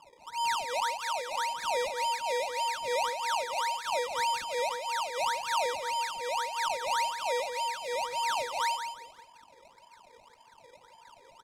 Wine Glass Sustained Note Bb5
Wine glass, tuned with water, rubbed with wet finger in a circular motion to produce sustained tone. Recorded with Olympus LS-10 (no zoom) in a small reverberating bathroom, edited in Audacity to make a seamless loop. The whole pack intended to be used as a virtual instrument.
Note Bb5 (Root note C5, 440Hz).
drone, clean, glass, melodic, loop, tone, tuned, note, instrument, sustained, wine-glass, water